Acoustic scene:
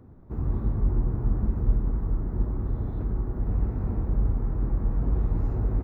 car